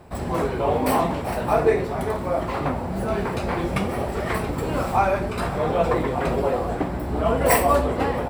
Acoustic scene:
restaurant